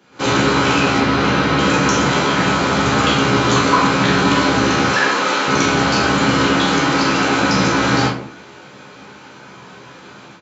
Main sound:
pump